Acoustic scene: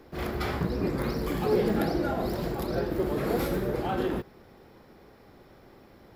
residential area